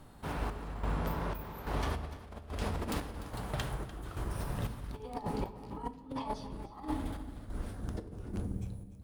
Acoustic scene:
elevator